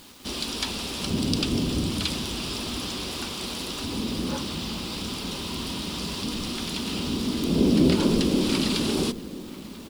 Engine 11 Part 1 Heavy Thunder Storm Coming 060605
Part 1 of 3 Thunderstorm Approaching 6:59
field-recording, nature, open-space, rain, storm, thunder